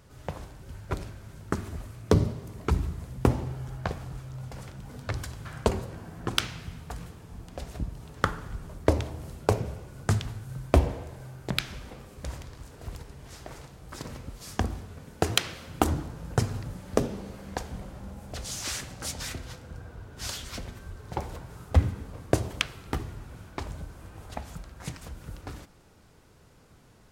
Footsteps marble NYC Interior Lobby Foot step footsteps footstep shuffle steps walking light run
Recorded in a NYC apt building. Some light city ambience and sirens. Sneaker foley footsteps shuffle on marble Walking light run on marble